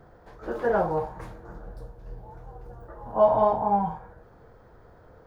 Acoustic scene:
elevator